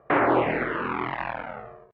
BASS SYNTH PHASE STAB IN E 01
A bass synthesizer stab with phasing/chorus. Quite an aggressive sound, might work for a bassline or something.
bass, key-of-e, oscillator, phasing, stab, sync, synth